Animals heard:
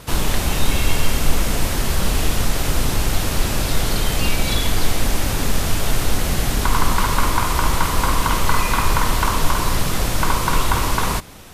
Ovenbird, Wood Thrush, Yellow-bellied Sapsucker